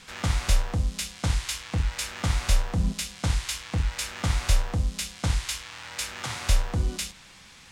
120 bpm 909 House beat pattern
Simple house loop made in FL Studio 11
120, bpm, techno, beat, electro, house, pattern, loop